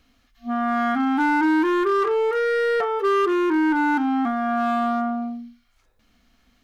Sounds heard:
wind instrument and woodwind instrument, musical instrument, music